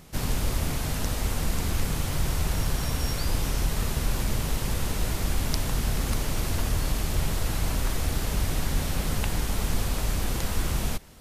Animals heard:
Black-throated Green Warbler